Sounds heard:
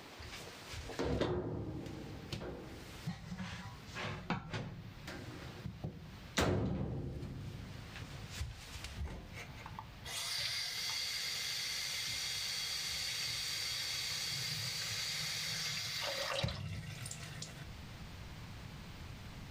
footsteps, running water, wardrobe drawer open close